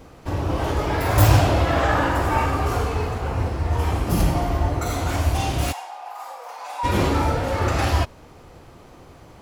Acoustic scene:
restaurant